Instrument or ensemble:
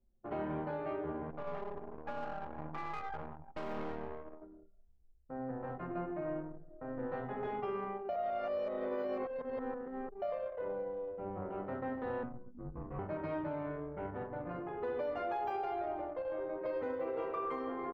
solo piano